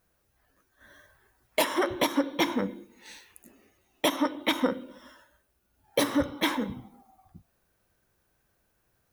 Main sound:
cough